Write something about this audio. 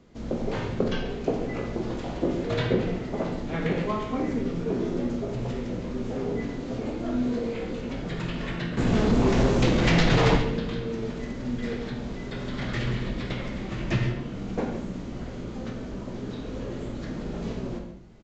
In a goverment office people work and walk around their desk. Recorded with zoom H2n in stereo.